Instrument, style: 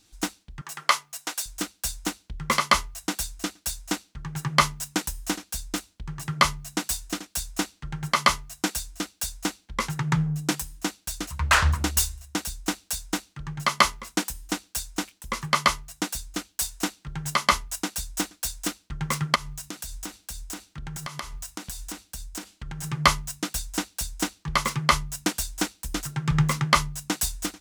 drum kit, latin